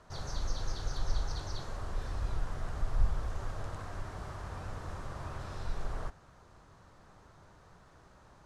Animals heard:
Gray Catbird, Swamp Sparrow